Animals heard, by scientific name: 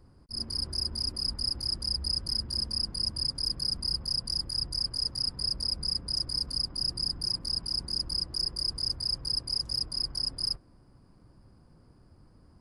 Gryllus veletis